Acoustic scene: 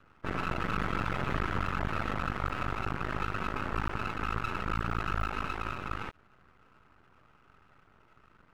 restroom